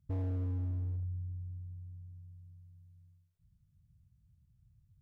Tom2-Soft3
These are samples I have recorded in my rehearsal room/studio. It's not a fancy studio, but it's something. Each drum is recorded with an SM57 on the top head and an SM58 on the resonant head, which have been mixed together with no phase issues. These samples are unprocessed, except for the kick drum which has had a slight boost in the 80hz region for about +3db to bring out that "in your chest" bass. The samples are originally intended to be used for blending in on recorded drums, hence why there aren't so many variations of the strokes, but I guess you could also use it for pure drum programming if you settle for a not so extremely dynamic and varied drum play/feel. Enjoy these samples, and keep up the good work everyone!
drum, snare, studio, unprocessed, 24, hard, bit, kick, tom, medium, recorded, sample, soft, erkan, instrument, floor, bass, dogantimur